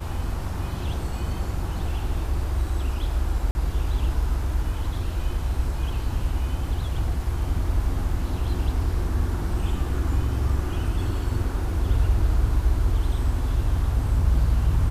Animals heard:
American Crow, Black-throated Green Warbler, Red-breasted Nuthatch, Red-eyed Vireo